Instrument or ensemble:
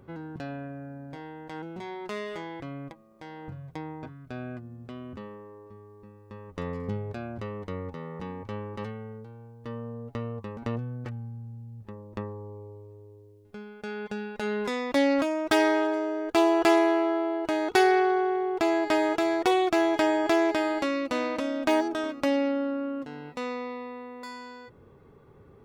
acoustic guitar